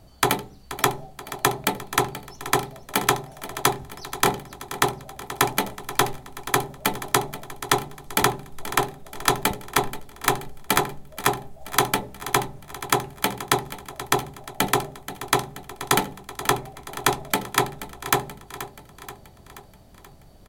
Drops on a drain pipe
This is a recording taken of a distinct almost rythmic drip on to a long resonate drain pipe. Sounded nice so I had to get it.
drainpipe, water, random